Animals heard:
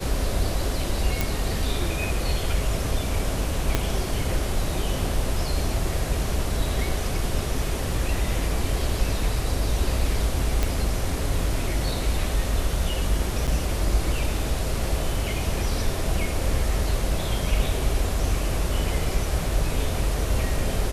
Gray Catbird, unidentified bird